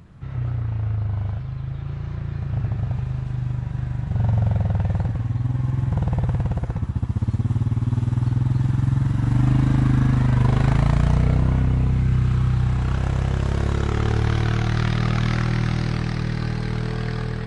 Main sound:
bicycle